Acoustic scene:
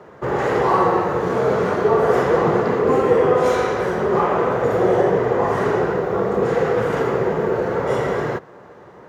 restaurant